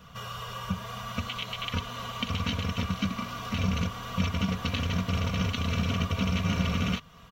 WD JD - 7200rpm - FDB
A Western Digital hard drive manufactured in 2005 close up; spin up, writing, spin down. (wd1600jd)
disk, drive, hard, hdd, machine, motor, rattle